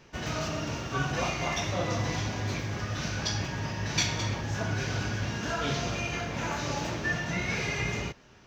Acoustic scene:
crowded indoor